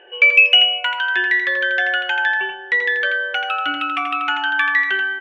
Music Box Playing Pachelbel Canon in D
antique, box, classical, historical, instrumental, mechanism, melancholy, music, musicbox, old